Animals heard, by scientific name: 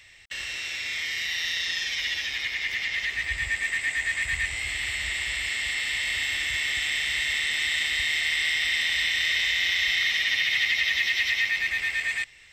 Anapsaltoda pulchra